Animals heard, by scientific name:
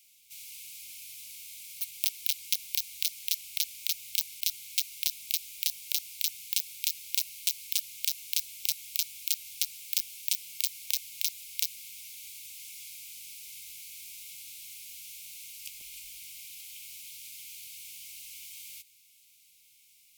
Poecilimon propinquus